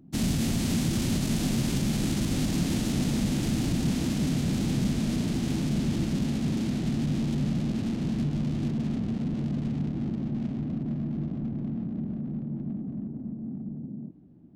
Someone wanted a nuke sound, so I created one. 45 seconds long. Recorded with FL Studio 9,7 beta 10. Microtonic plays a long deep white noise note, distorted with Guitar Rig 4 through different distortions and long cathedral reverbs from Reflektor.